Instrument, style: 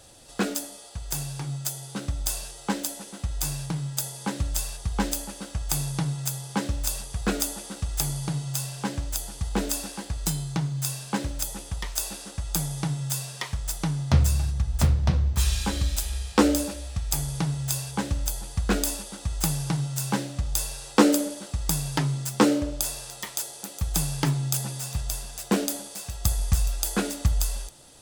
drum kit, afrocuban